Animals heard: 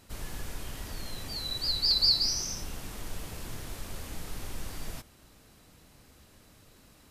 Black-throated Blue Warbler, Hermit Thrush